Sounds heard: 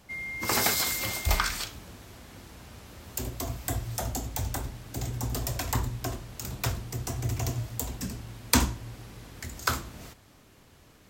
keyboard typing, phone ringing